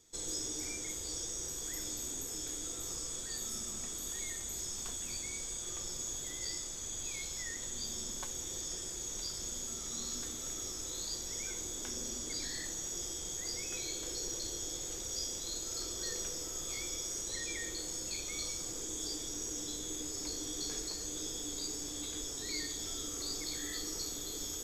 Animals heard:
Black-billed Thrush, Buckley's Forest-Falcon, unidentified bird